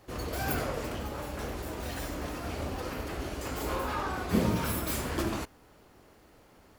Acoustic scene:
restaurant